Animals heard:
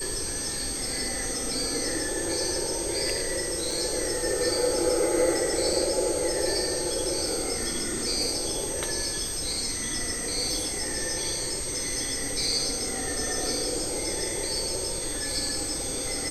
Fasciated Antshrike, unidentified bird